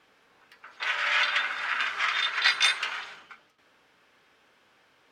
Rusty security gate opening: The sound of more or less slowly opening a closed rusty gate. Loud sounds. This sound was recorded with a ZOOM H6 recorder and a RODE NTG-2 Shotgun mic. No post-processing was added to the sound. This sound was recorded by holding a shotgun mic a bit further away from a closed gate that is busy being opened.
rusty-gate-sounds, rusty-gate-opening, opening-a-rusty-gate, rusty-metal-sounds, gate-opening-sounds, OWI, gate-opening